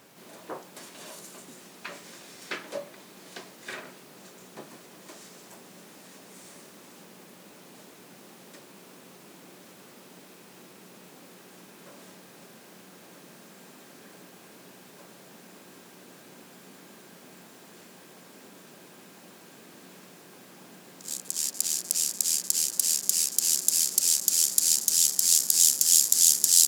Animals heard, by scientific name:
Chorthippus mollis